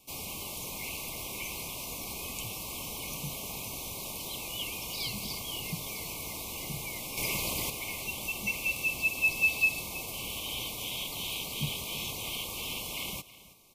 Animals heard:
Sulphur-breasted Bushshrike